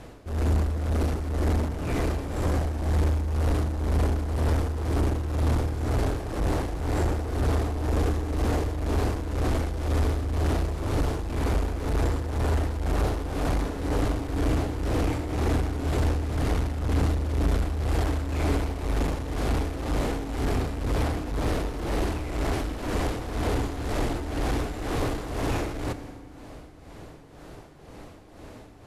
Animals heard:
Veery